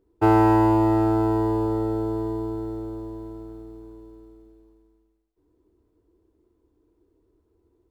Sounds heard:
acoustic guitar, guitar, plucked string instrument, musical instrument, music